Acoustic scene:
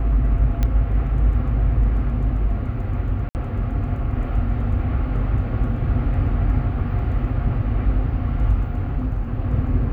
car